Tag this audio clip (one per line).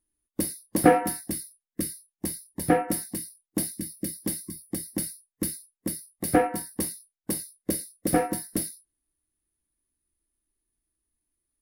loop
india
indian
African
djembe
hand
drum
handdrum
Africa
traditional
tabla